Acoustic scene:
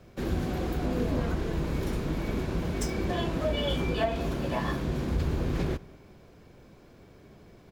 subway